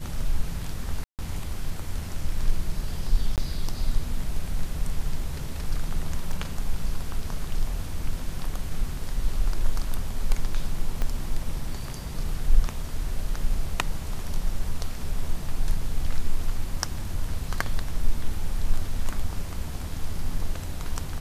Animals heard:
Black-throated Green Warbler, Ovenbird